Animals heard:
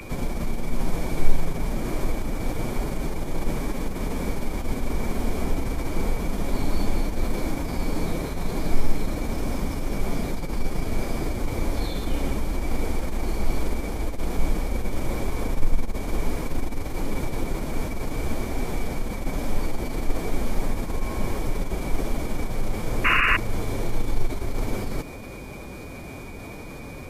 Black-throated Green Warbler, Blue-headed Vireo, Winter Wren